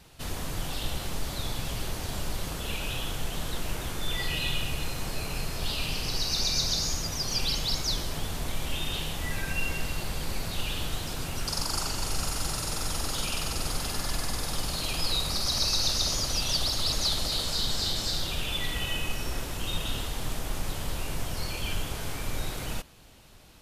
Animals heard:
Black-throated Blue Warbler, Blue-headed Vireo, Chestnut-sided Warbler, Ovenbird, Pine Warbler, Red Squirrel, Red-eyed Vireo, Rose-breasted Grosbeak, Wood Thrush